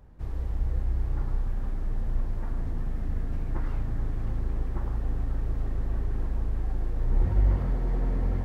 Here are some distant thunder sounds from a thunderstorm. Recorded from XVII distinct of Budapest by MP3 player, smoothed and normalized.